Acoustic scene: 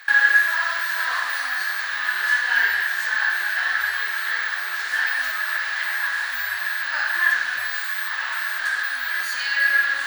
cafe